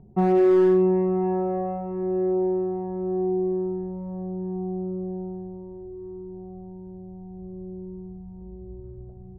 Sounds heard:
piano, keyboard (musical), musical instrument, music